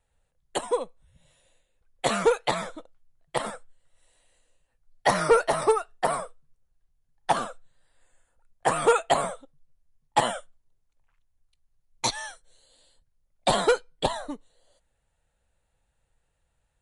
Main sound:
cough